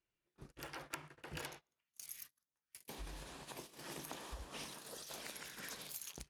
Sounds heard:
door open close, keychain